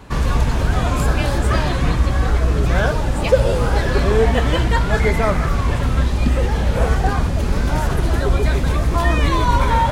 120617 Central Park ambience, kids, voices, running, yelling NYC
Urban park ambience, kids, traffic, Central Park, NYC (2012). Sony M10.
city, kids